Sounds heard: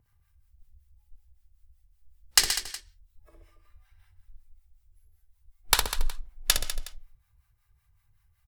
hands